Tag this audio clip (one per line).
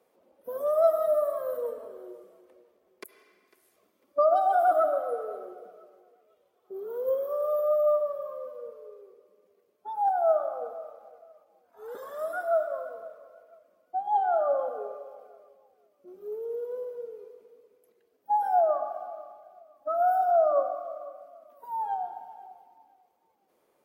scream
funny
ghost
scary
souls